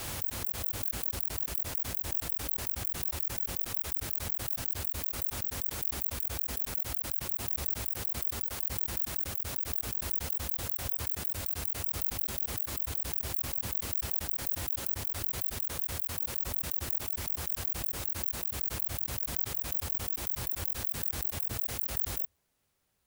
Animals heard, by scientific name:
Metrioptera brachyptera